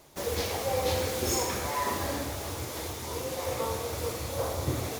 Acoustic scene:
restroom